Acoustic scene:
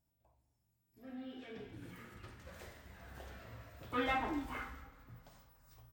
elevator